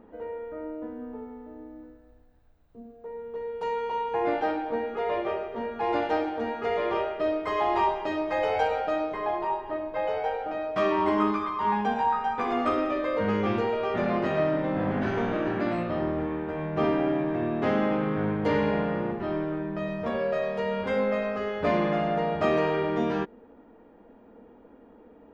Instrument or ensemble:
solo piano